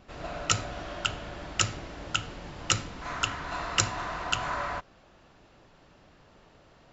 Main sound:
valve